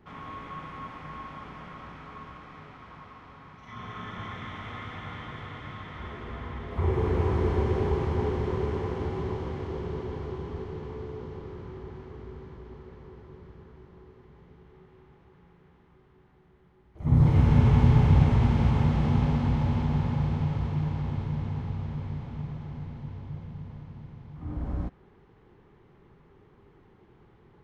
Cave Dungeon Secret Temle
Ambient, Atmosphere, Cave, Chill, Cinematic, Dark, Design, Drone, Dungeon, Fantasy, Field-recording, Film, Free, Horror, Movie, Relax, Scary, SFX, Slow, Sound, Soundscape, Temple, Travel, Water